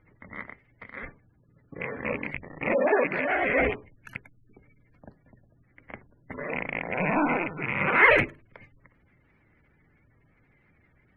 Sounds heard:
zipper (clothing), domestic sounds and home sounds